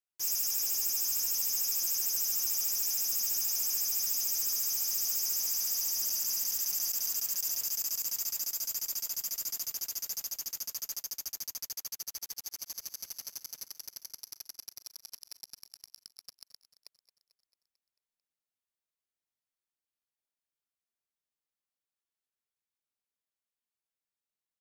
A single cicada lands on the window screen in Nagoya, Japan, 24.07.2013. Recorded with a Sony PCM-M10 placed at 10 cm of the cicada, you can hear all of cicada's 'singing' process.
Insect, Summer, Close-up, Cicada